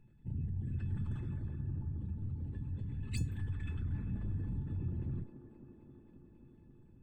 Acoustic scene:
car